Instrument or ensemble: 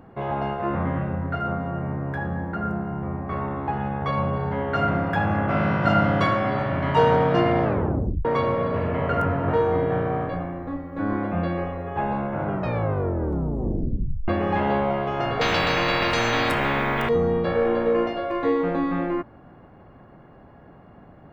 solo piano